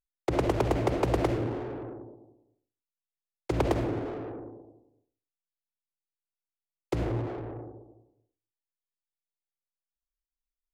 Rapid Fire, semi-auto fire and single shot. Lots of distortion :)
This is with a synth.
Gunshots, DistortedSound, SynthGunshot